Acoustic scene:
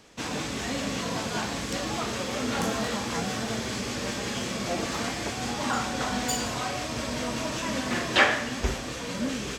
cafe